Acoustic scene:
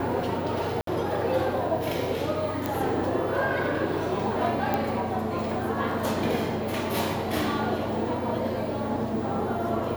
cafe